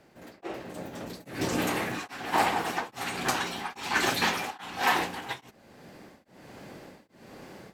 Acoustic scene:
kitchen